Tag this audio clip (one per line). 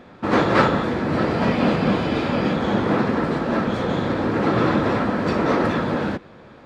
Doors
field-recording
interior
journey
London
London-Underground
Subway
train
Travel
tube
tunnel
Underground